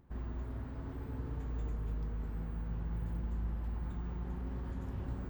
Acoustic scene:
bus